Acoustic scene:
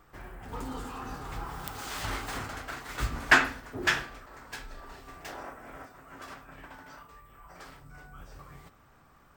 elevator